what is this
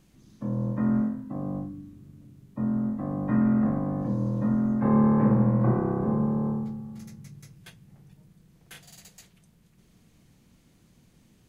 Me hitting random keys on a piano